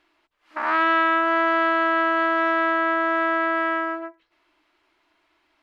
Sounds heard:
trumpet, brass instrument, musical instrument, music